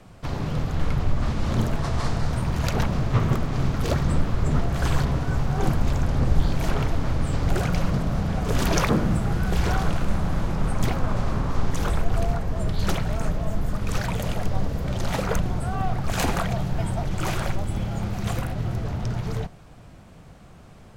160609 08 Mirante com Banco
Nome do Arquivo: 160609_08
Longitude: - 38.96769986
Latitude: - 12.60279836
Elevação: 4 m
Local: Cás em frente ao Tiro de Guerra
Bairro: Centro
Data: 10\06\16
Hora: 10:16
Descrição: Cás Rio Enchendo
Gravador: Sony D50
Tags (palavras-chave): Cachoeira Cás Rio enchendo
Duração: 02:00
Autor: Gilmário e Wesley
rio, brasil, Cachoeira, field-recording, brazil, water, river